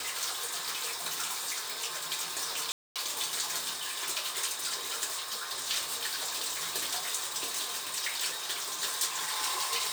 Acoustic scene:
restroom